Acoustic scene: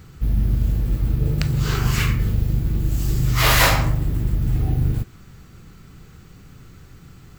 elevator